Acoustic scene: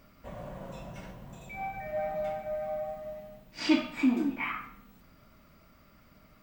elevator